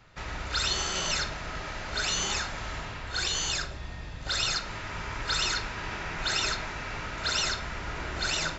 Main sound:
slide rail